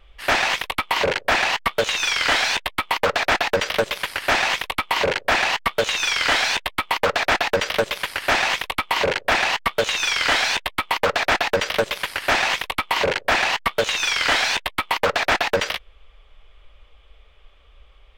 Static Break
Drum pattern constructed from radio static sounds.
glitch, noise, static